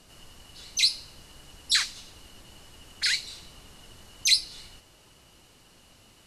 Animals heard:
Black-headed Saltator